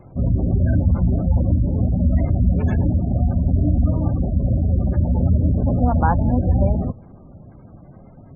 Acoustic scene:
restaurant